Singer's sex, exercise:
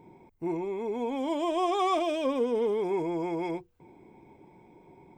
male, scales